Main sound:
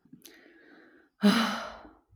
sigh